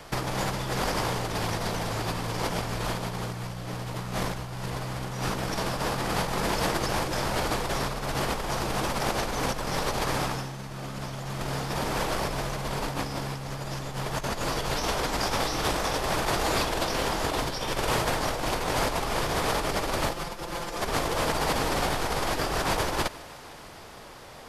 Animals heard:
Cabanis's Wren